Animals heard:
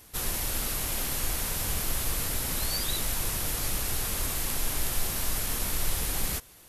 Hawaii Amakihi